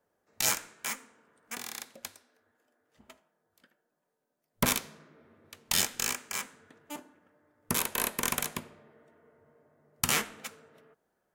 Piano Destruction - Squeak 3
Wooden shards of a partially destroyed piano being jiggled to produce a squeaking sound. Recorded close so less of the room is heard. Recorded in 2001.